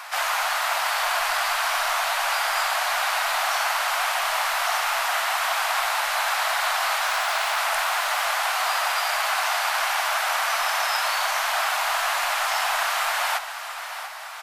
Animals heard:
Black-throated Green Warbler